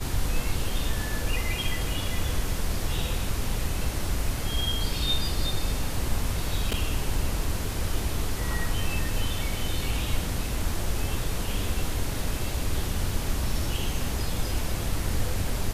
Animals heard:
Hermit Thrush, Red-breasted Nuthatch, Red-eyed Vireo